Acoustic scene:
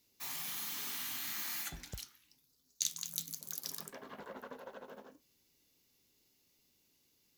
restroom